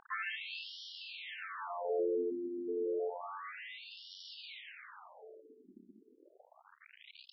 F Major piano chord recorded with a Yamaha YPG-235.